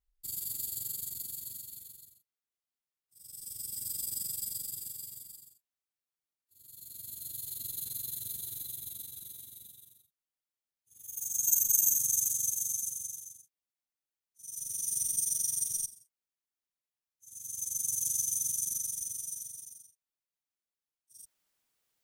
Rattle snake hissing or shaking its tail at variable pitches.